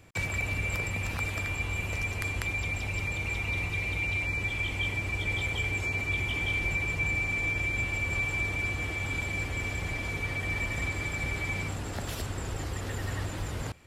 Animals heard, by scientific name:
Quesada gigas